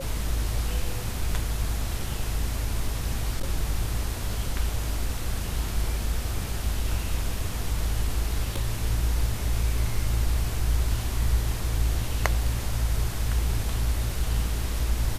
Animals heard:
Mourning Dove, Red-eyed Vireo